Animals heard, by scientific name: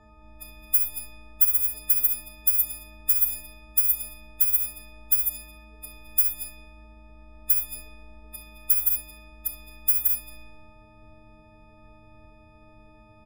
Phaneroptera falcata